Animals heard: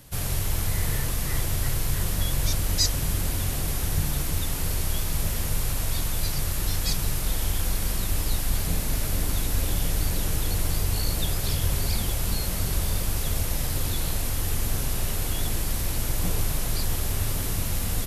Eurasian Skylark, Hawaii Amakihi